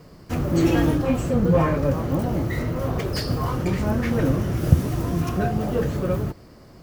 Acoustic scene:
subway